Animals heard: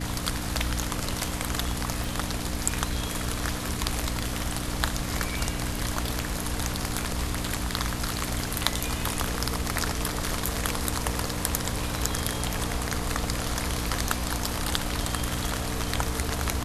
Wood Thrush